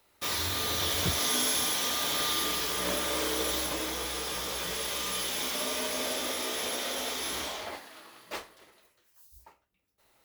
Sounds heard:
vacuum cleaner, wardrobe drawer open close